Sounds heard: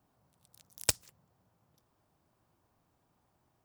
crack